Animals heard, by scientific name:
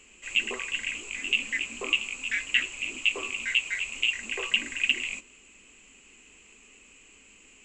Boana bischoffi, Boana faber, Leptodactylus latrans, Sphaenorhynchus surdus